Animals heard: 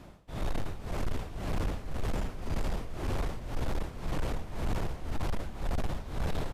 Eastern Wood pewee, Ovenbird